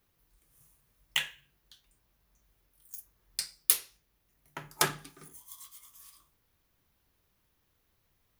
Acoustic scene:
restroom